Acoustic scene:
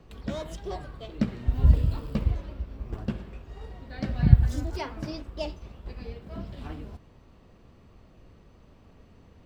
park